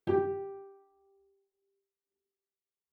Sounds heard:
bowed string instrument, musical instrument, music